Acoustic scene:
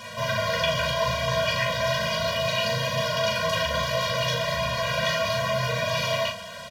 restroom